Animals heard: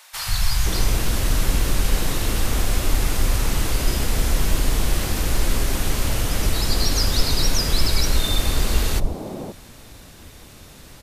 Common Yellowthroat, Hermit Thrush, Magnolia Warbler